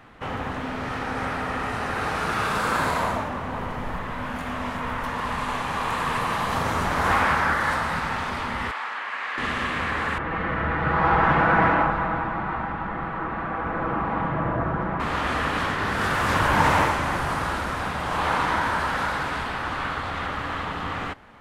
Motorway in Braunschweig, Lower Saxony, Germany on a friday afternoon
car, highway, germany, motorway